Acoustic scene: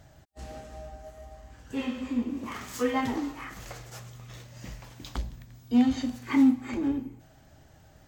elevator